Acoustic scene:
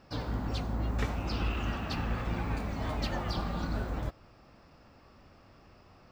park